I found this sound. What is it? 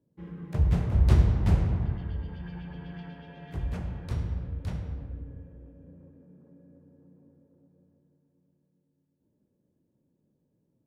Scary Cinematic sound and drums
I used tweaked the scary sound and added drums for more tension building. Done in Music Studio.
Cinematic, drums, freaky, horror, Scary, tension